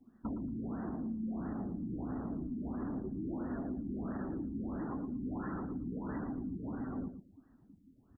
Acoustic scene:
cafe